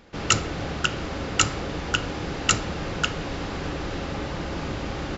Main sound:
valve